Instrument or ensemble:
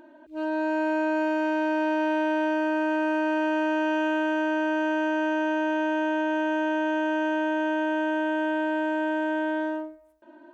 alto saxophone